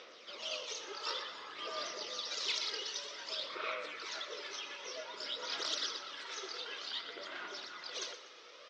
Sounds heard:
bird, wild animals, animal